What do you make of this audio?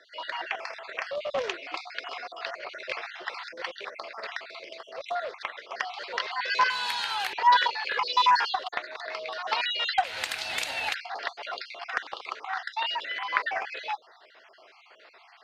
072510 crowd cheer 02
Stereo binaural field recording of a crowd applauding. Some cowbells, some dog barking.
applauding, applause, binaural, cheer, cheering, clapping, crowd, field, recording, stereo